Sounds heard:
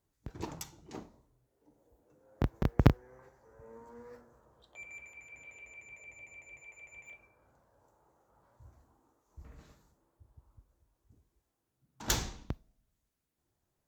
bell ringing, door open close, footsteps